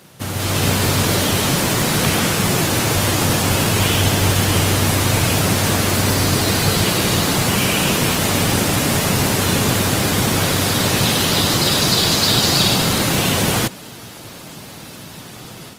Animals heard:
Ovenbird, Pine Warbler, Red-eyed Vireo